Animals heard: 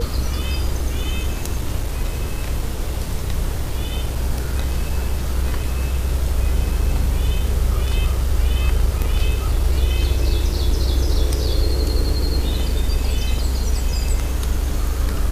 American Crow, Black-and-white Warbler, Ovenbird, Red-breasted Nuthatch, Winter Wren